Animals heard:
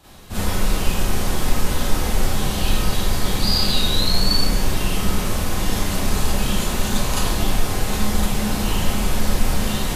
Eastern Wood pewee, Ovenbird, Red-eyed Vireo